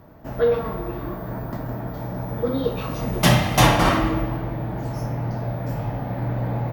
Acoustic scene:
elevator